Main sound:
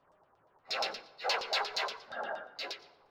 sniff